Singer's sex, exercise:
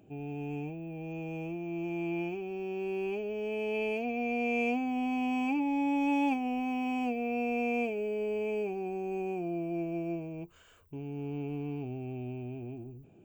male, scales